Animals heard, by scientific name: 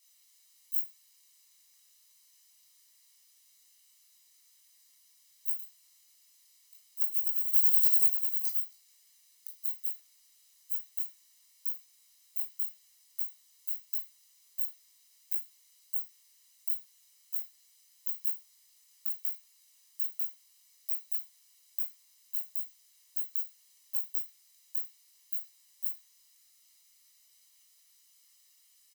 Phaneroptera falcata